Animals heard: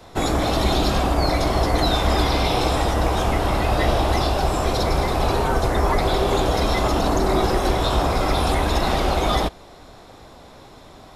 Canada Goose, Red-winged Blackbird